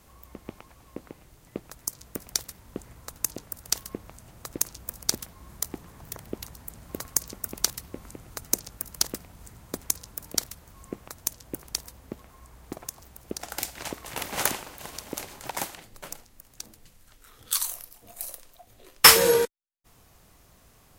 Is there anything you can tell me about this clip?
SonicPostcard WB Emma
Here's the SonicPostcard from Emma, all sounds recorded and composition made by Emma from Wispelbergschool Ghent Belgium